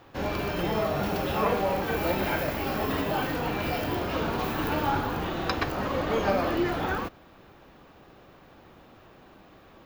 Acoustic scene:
restaurant